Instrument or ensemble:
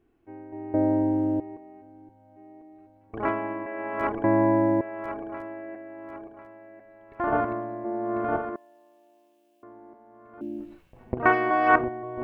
electric guitar